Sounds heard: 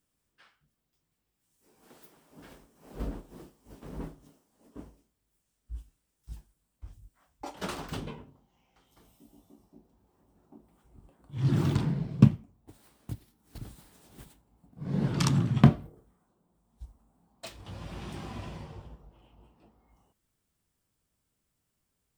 footsteps, wardrobe drawer open close, window open close